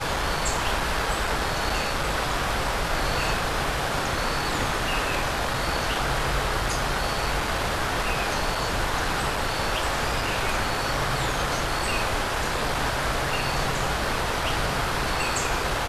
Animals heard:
Rose-throated Becard